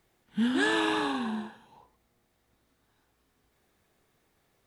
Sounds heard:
gasp, breathing, respiratory sounds